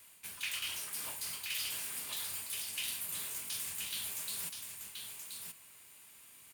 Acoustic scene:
restroom